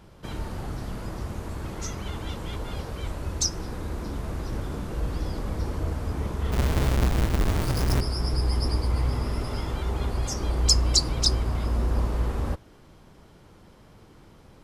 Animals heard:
Crimson-fronted Parakeet, Rufous-capped Warbler, Tropical Kingbird